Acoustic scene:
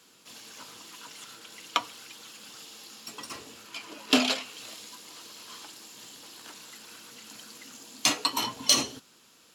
kitchen